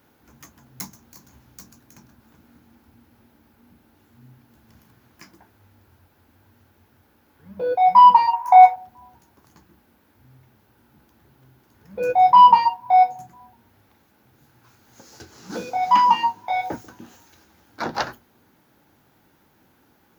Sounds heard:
keyboard typing, phone ringing, window open close